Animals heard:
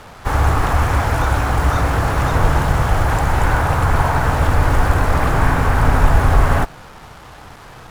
American Crow